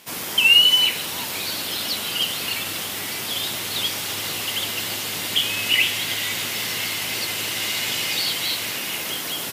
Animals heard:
Blue-naped Mousebird